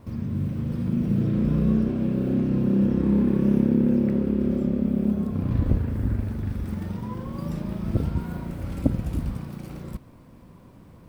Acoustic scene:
residential area